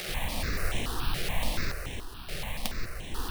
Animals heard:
Red-eyed Vireo